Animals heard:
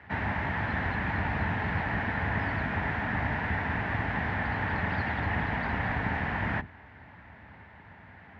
Hawaii Amakihi